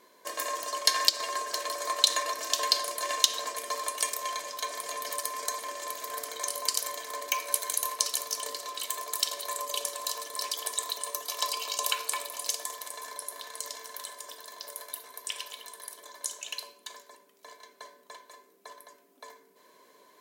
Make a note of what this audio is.
20110924 dripping.mono.06
dripping sound. Sennheiser MKH60, Shure FP24 preamp, PCM M10 recorder
rain, leak, dripping, tap, water, faucet